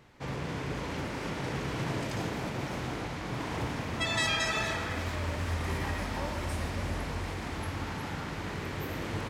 traffic heavy throaty downtown Havana, Cuba 2008